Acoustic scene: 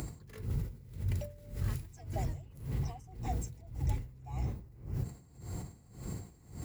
car